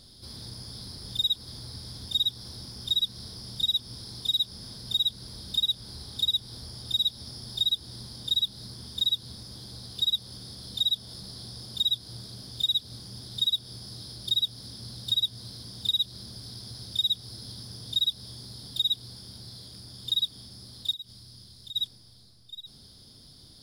The beautiful, simple call of the field cricket is one of my favorite insect sounds. In late summer though the huge choruses of katydids and cicadas often drown out the simple beauty of this love song. Later, as the season progresses into Fall and the temps dip to where the cicadas and katydids no longer sing, these simple, beautiful Field Cricket calls still last up to the time that the days just can't stay warm any longer. I like to see how late into the season I can hear these guys---something just hauntingly mesmerizing hearing this sound and no other on a mild Autumn day, after a cold night..
I was fortunate enough to capture this recording on September 4th 2013 in my backyard. Recording made around 4:30 in the morning with my H4N recorder using its internal built-in microphones.